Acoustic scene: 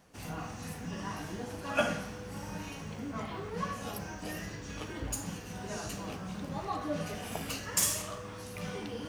restaurant